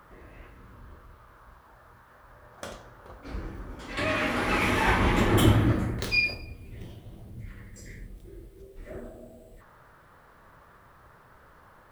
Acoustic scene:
elevator